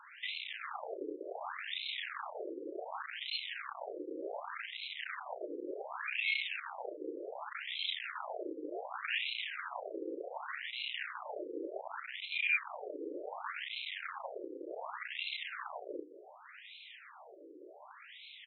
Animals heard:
Black-throated Green Warbler, Hermit Thrush, Ovenbird, Red-eyed Vireo, Scarlet Tanager